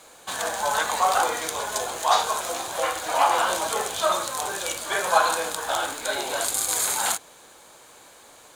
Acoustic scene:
restaurant